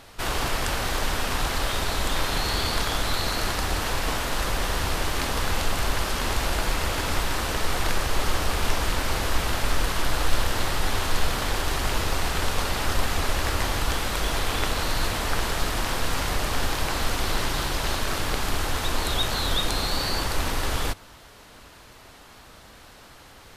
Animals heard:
Black-throated Blue Warbler